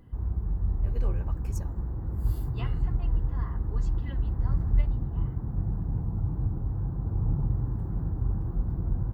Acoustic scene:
car